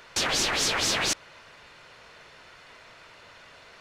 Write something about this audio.
Guerard Karl 2012 13 son2
Synth, Audacity, mono